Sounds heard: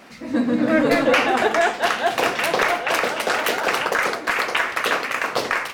applause, laughter, human group actions, human voice